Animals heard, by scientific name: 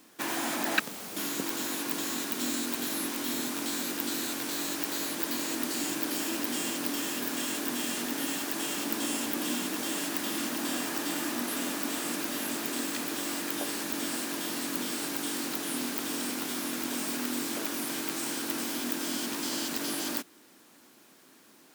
Isophya kraussii